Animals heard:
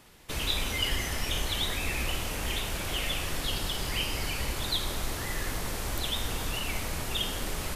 American Robin, Hermit Warbler